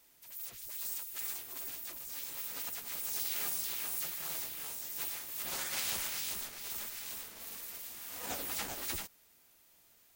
This is an impression of wind. It is created with the Clavia Nord Micro Modular and processed with a Boss SE-50. 'Wind' consists mainly of filtered noise. The filtering expresses the way 'Wind' is formed by the other elements.
ambient, competition, elements, impression, soundscape, synthesizer, wind